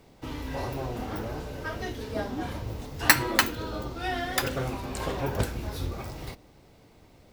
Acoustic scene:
restaurant